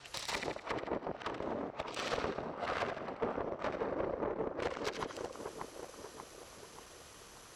bottle of coins
Shaking a water bottle filled
to the brim with coins.